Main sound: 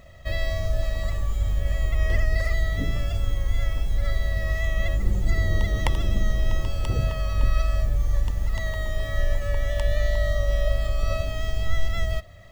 mosquito